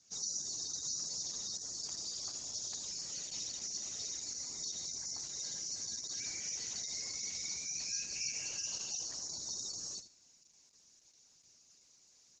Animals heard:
Buff-breasted Wren, Long-billed Woodcreeper, Spot-winged Antshrike, Striped Woodcreeper